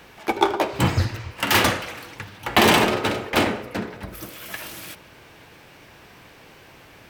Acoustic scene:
kitchen